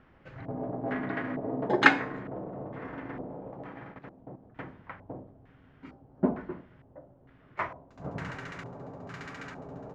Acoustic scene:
kitchen